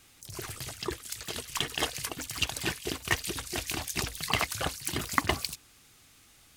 plastic gas container pour gas or water on ground wet sloppy
pour, container, gas, sloppy, or, plastic, wet, water, ground